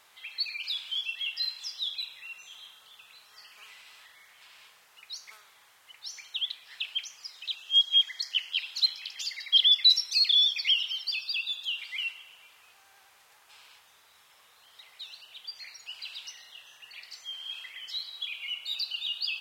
Suburban Forest Birds
The sound of birds singing in springtime in a suburban forest. It was recorded with the internal microphones of Sony PCM-D100 and then filtered to remove low-frequency rumble.
ambience, field-recording, birdsong, nature, spring, suburban, ambiance, birds, bird, forest